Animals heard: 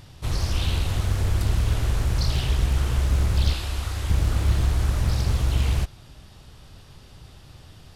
American Crow, Red-eyed Vireo